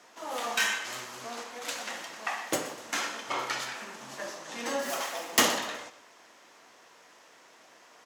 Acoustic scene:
crowded indoor